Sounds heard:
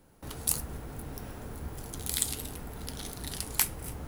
crack